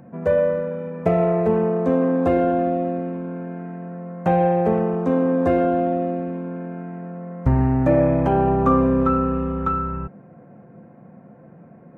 Genre: Piano, Emotional
This one is unfinished, and this supposed to be on full orchestra, well I have a feeling to get this rejected so not gonna finish this one.